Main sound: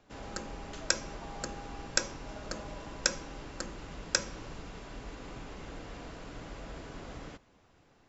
valve